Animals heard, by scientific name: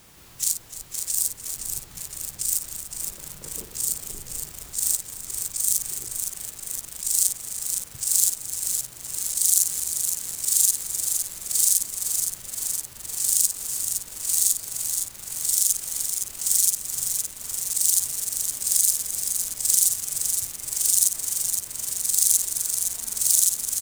Euchorthippus declivus